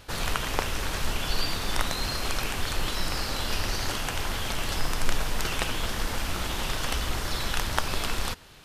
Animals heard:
Black-throated Blue Warbler, Eastern Wood pewee, Red-eyed Vireo